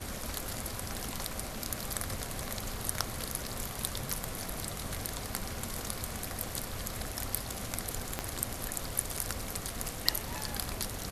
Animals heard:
Wood Duck